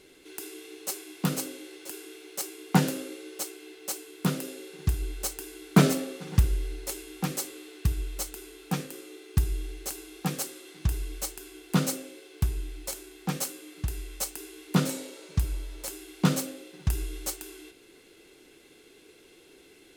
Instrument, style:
drum kit, jazz